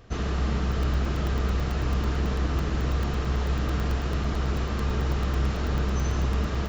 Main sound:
fan